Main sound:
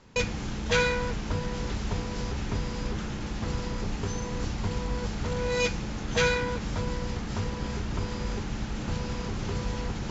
slide rail